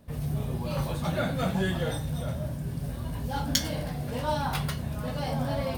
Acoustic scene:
crowded indoor